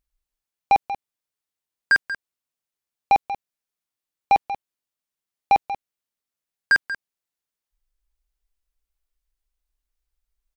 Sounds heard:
stream, water